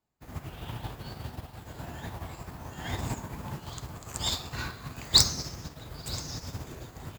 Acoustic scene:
park